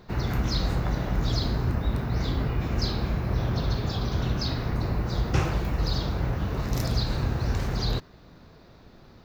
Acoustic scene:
park